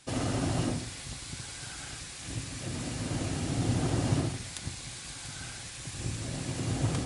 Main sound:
fire